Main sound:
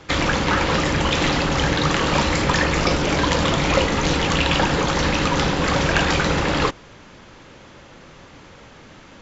pump